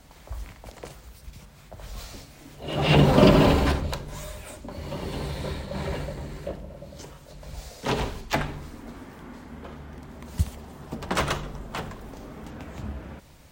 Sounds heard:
footsteps, window open close